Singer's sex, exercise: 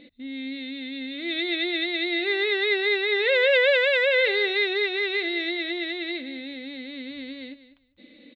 female, arpeggios